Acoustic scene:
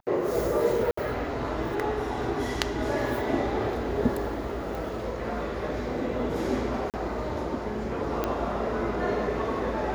restaurant